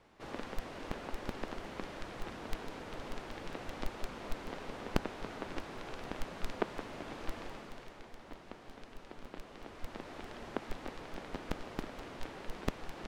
Synthesized record pops.